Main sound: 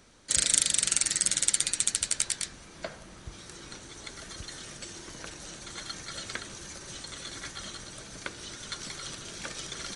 bicycle